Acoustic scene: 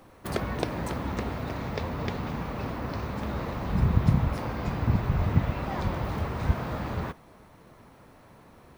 residential area